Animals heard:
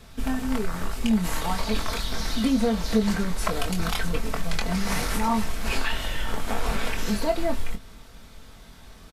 Black-throated Blue Warbler, Ovenbird